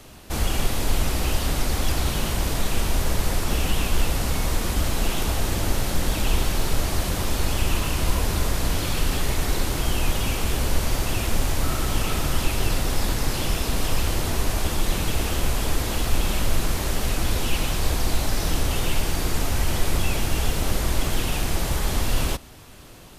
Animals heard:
American Crow, Ovenbird, Red-eyed Vireo